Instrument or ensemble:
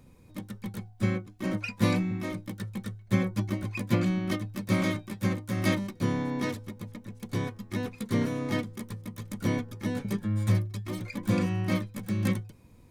acoustic guitar